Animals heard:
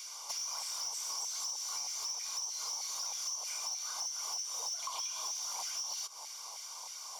Black-throated Antbird, Horned Screamer, Russet-backed Oropendola